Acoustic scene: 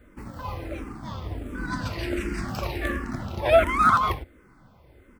park